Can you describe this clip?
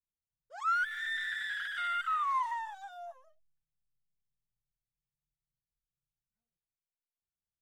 A scream by Annalisa Loeffler. Recorded with Oktava 012 into M-Audio preamp. A bit of overload on the mic capsule
fear, female, horror, human, scream, vocal, voice, woman